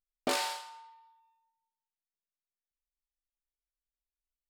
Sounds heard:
snare drum, drum, percussion, musical instrument, music